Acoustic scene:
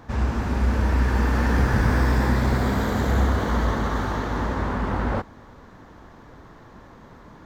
street